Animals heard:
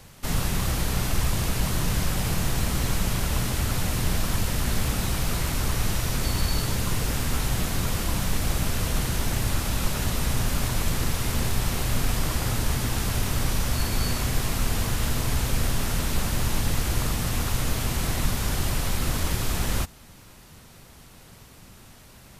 Black-throated Green Warbler